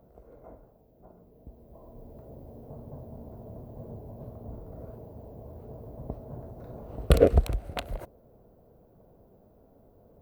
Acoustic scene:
elevator